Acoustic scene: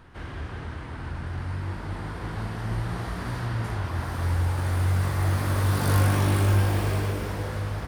street